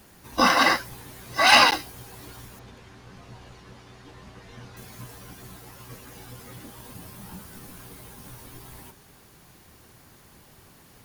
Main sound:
sniff